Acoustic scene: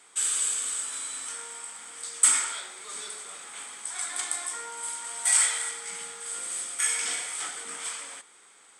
cafe